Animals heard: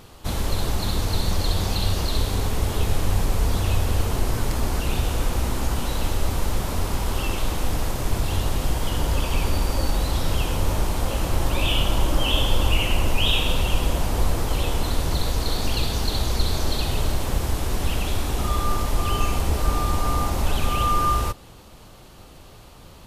Black-throated Green Warbler, Ovenbird, Red-eyed Vireo, Scarlet Tanager